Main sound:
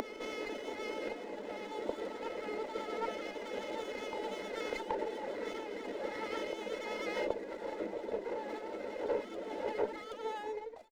mosquito